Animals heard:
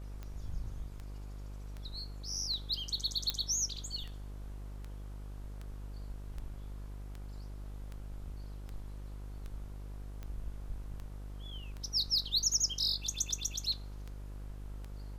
Dusky Flycatcher, Fox Sparrow, Wilson's Warbler